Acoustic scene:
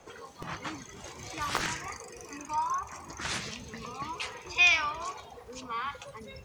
residential area